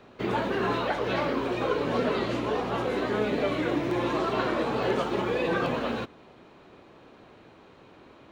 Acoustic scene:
crowded indoor